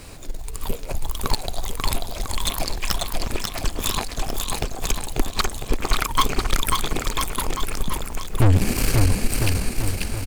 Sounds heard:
chewing and mastication